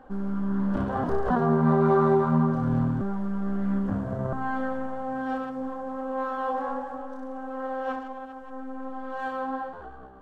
heavily processed saxophone recording.
KM201-> ULN-2-> DSP